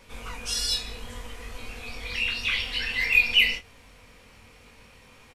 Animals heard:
Hawaii Amakihi, Red-billed Leiothrix